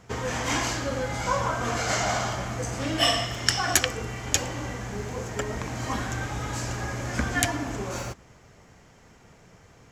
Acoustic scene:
restaurant